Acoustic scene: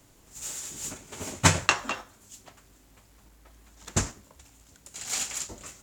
kitchen